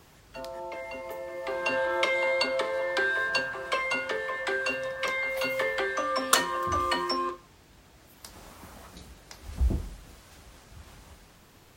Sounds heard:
light switch, phone ringing